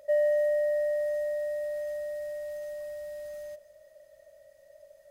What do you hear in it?
Sample of a saron key from an iron gamelan. Basic mic, some compression. The note is pelog 1, approximately a 'D'